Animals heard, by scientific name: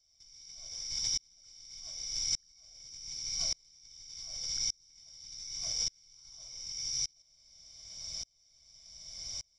Boana albopunctata, Physalaemus cuvieri